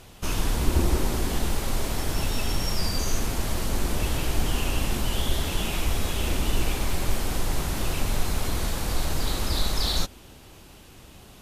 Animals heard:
American Crow, Black-throated Green Warbler, Ovenbird, Scarlet Tanager, Veery